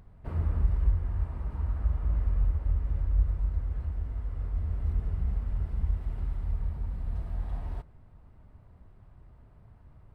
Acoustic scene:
car